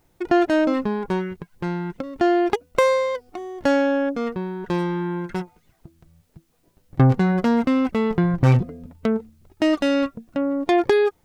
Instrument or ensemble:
acoustic guitar